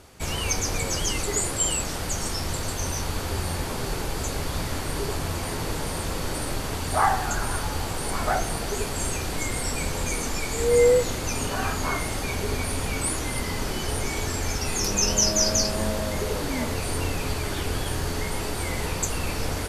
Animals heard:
Chestnut-capped Brushfinch, Slate-throated Redstart, White-tipped Dove, Yellow-backed Oriole